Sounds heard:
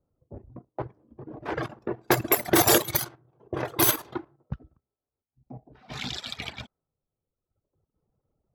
cutlery dishes, running water